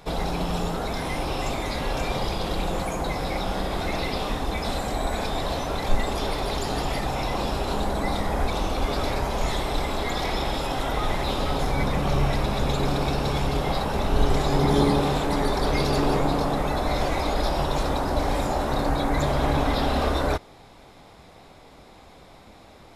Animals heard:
Red-winged Blackbird, unidentified bird